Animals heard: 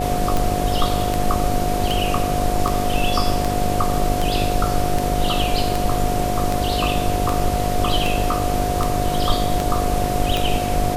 Eastern Chipmunk, Red-eyed Vireo